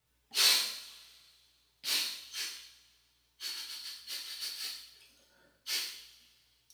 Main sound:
sniff